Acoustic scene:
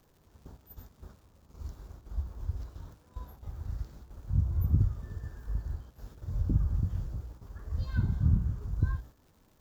park